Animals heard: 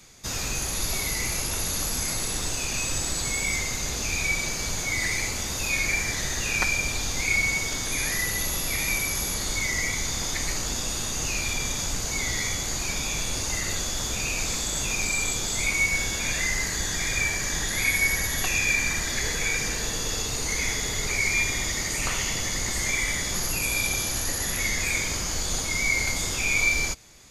Amazonian Barred-Woodcreeper, Amazonian Motmot, Cinnamon-throated Woodcreeper, White-necked Thrush